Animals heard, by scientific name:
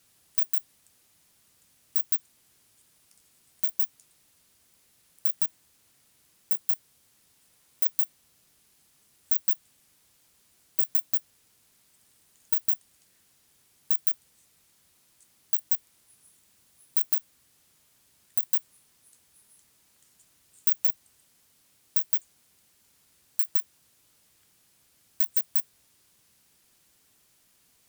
Poecilimon zimmeri